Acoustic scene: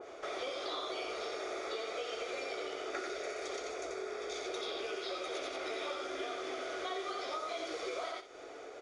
bus